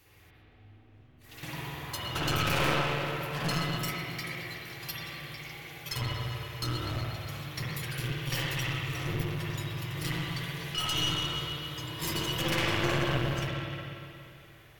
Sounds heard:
cutlery dishes, running water